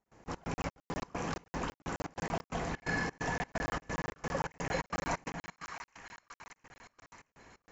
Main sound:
pump